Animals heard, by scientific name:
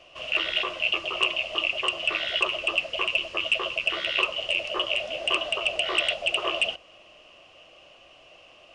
Boana faber, Scinax perereca, Sphaenorhynchus surdus